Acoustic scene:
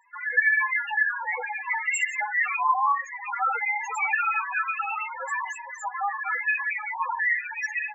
restaurant